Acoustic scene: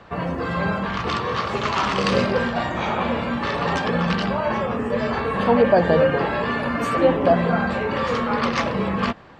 cafe